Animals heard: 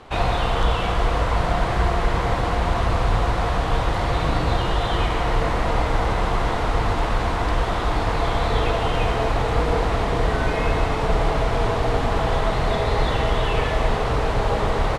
Veery